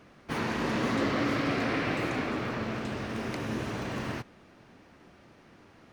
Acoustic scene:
street